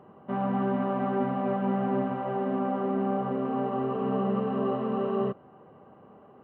This is is a track with nice sound. It can be perfectly used in cinematic projects. Warm and sad pad.
Music & Project Files: DOWNLOAD
Regards, Andrew.
melodic, space